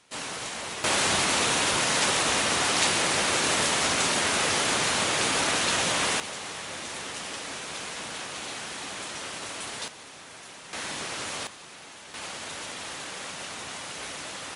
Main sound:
rain